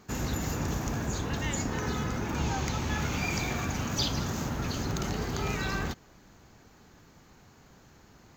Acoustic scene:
park